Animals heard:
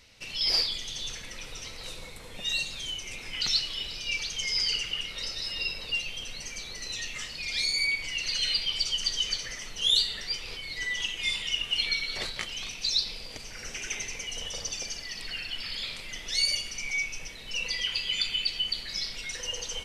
Apapane, Hawaii Creeper, Iiwi, Omao, Warbling White-eye